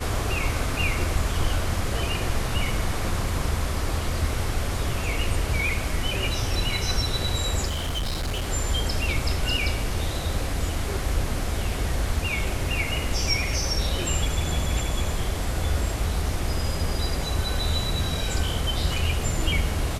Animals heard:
American Robin, Song Sparrow